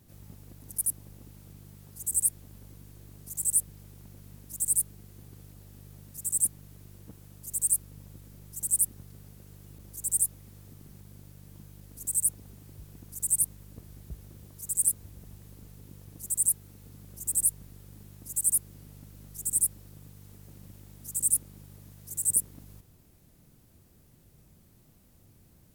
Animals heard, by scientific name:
Pholidoptera macedonica